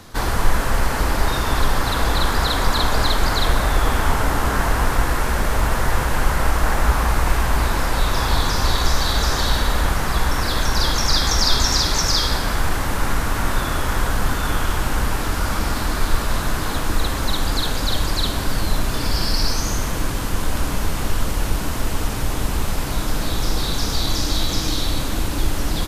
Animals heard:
Black-throated Blue Warbler, Blue Jay, Ovenbird